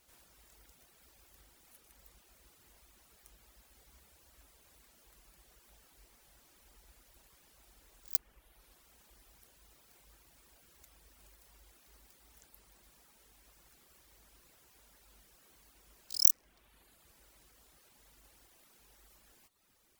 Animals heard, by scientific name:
Melanogryllus desertus